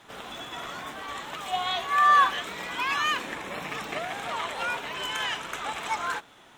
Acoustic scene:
park